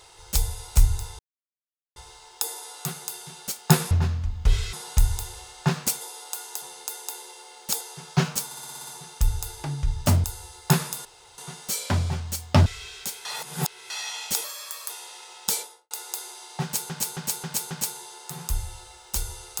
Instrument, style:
drum kit, jazz